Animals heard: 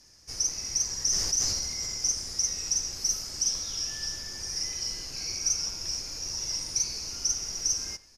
Dusky-capped Greenlet, Hauxwell's Thrush, Purple-throated Fruitcrow, White-throated Toucan, Wing-barred Piprites, unidentified bird